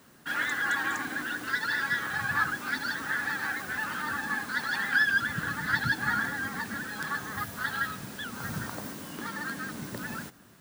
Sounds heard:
fowl, livestock and farm animals and working animals, animal